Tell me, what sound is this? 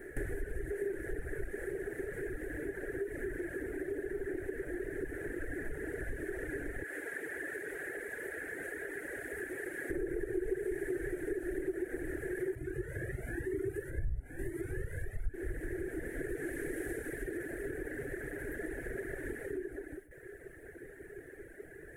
Hurricane Ophelia - Youghal, Co. Cork, Ireland - 16th October 2017